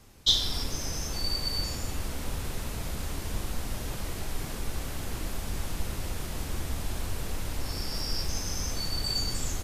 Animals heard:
Black-throated Green Warbler, Blackburnian Warbler